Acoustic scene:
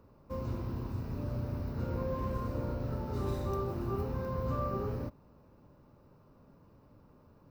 cafe